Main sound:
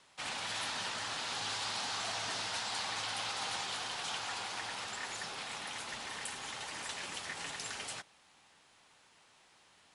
rain